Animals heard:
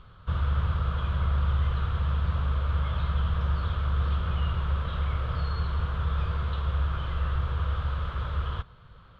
Gray Catbird